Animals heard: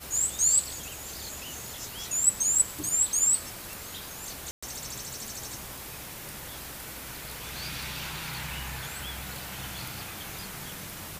Purple Grenadier, Red-cheeked Cordonbleu